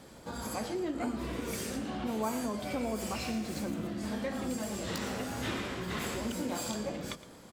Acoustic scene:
restaurant